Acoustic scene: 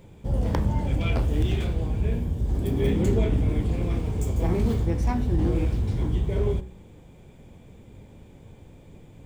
crowded indoor